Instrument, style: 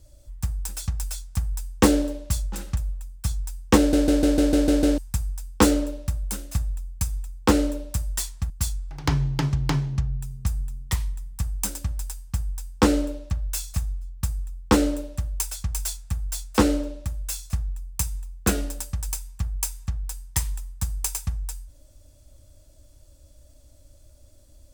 drum kit, reggae